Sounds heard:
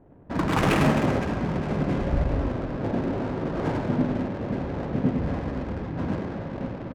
train, rail transport, vehicle